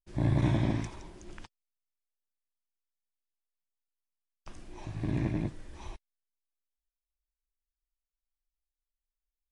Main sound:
dog bark